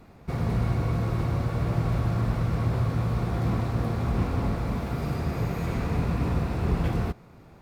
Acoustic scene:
subway